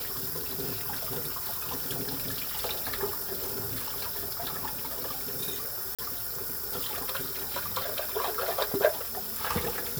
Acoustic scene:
kitchen